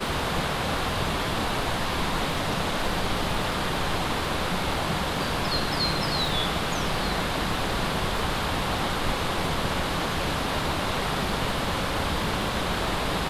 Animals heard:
Cabanis's Ground-Sparrow